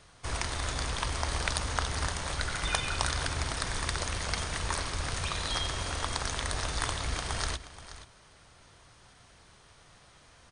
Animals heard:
Black-capped Chickadee, Wood Thrush, Yellow-bellied Sapsucker